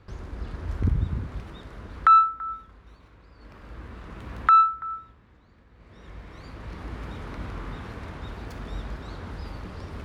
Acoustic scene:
park